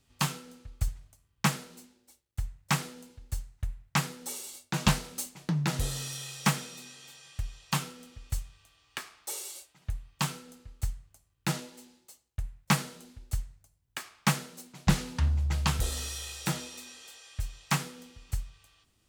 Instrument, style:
drum kit, soul